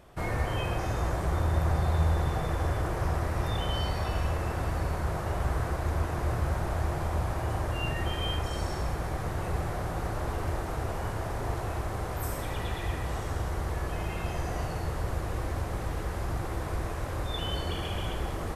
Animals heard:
Song Sparrow, Wood Thrush